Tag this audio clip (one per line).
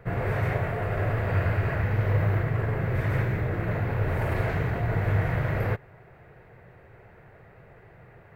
Movement
Mechanical
Stereo
Fan
Elevator